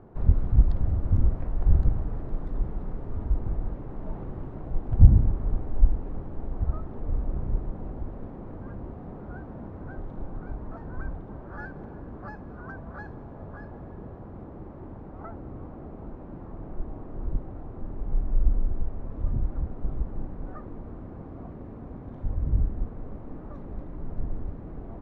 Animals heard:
Canada Goose